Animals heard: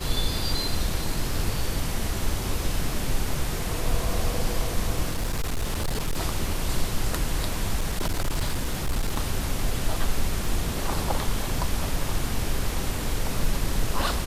Common Yellowthroat, Hermit Thrush, Winter Wren